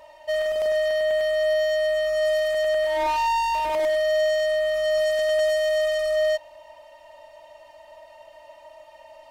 Day before mas 2013 this beacon signal was heard. Beacon signals are used like lighthouses on earth, i.e. for giving information about geographic orientation. Are alien spacecrafts doing visits?
Futuristic, Alien, Broadcasting, space, Sound-Effects, alien-sound-effects, fx